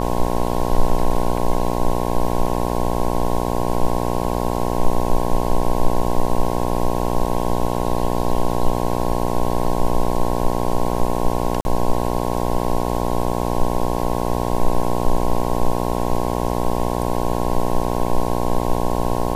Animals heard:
Ovenbird